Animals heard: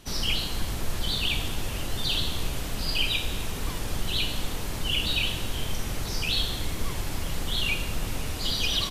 Black-throated Green Warbler, Ovenbird, Red-eyed Vireo